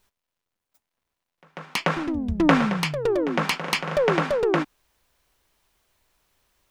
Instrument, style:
drum kit, hiphop